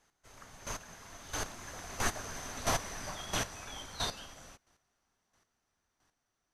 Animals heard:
Rufous-breasted Wren